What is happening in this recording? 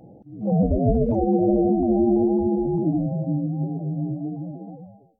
ticklish-wave
An abstract sound created with Bosca Ceoil and Audacity. The sound has been pitched shifted repeatedly. It is noise, but hopefully you'll find it to be a pleasant sort of noise.
If memory serves, some forms of (non-audio) computer data can produce sounds like this if imported into an audio processor.